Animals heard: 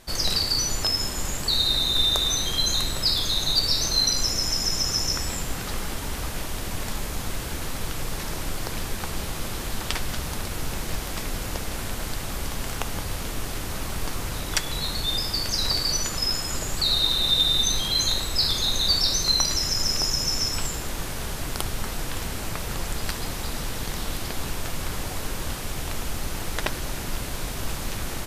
Black-and-white Warbler, Northern Waterthrush, Winter Wren